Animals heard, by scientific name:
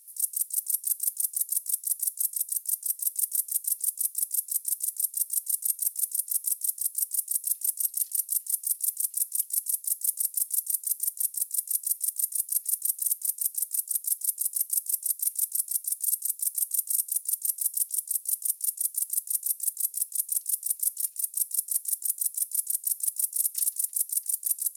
Decticus verrucivorus